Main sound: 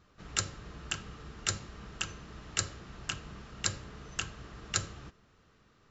valve